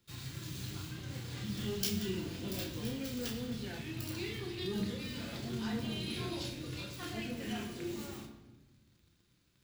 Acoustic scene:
park